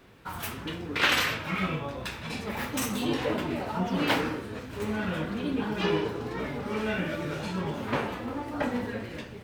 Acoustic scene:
restaurant